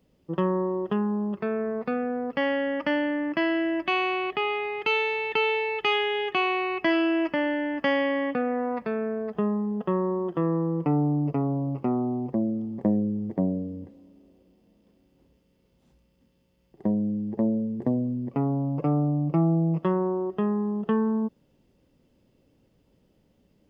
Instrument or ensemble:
electric guitar